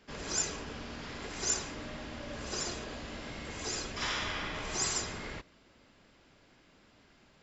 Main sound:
slide rail